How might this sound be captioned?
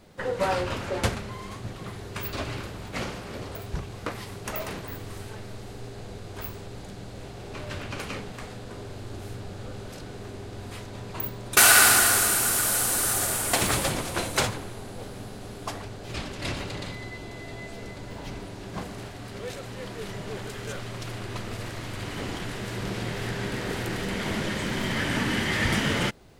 Suburban train arrives & departs, small train station, people leaving & entering the train XY mics
Suburban train arrives & departs from small platform/station located in Moscow area, surrounded by forest.
arrival, departure, passengers, platform, railroad, railway, Russia, Russian, station, suburban-train, train, trains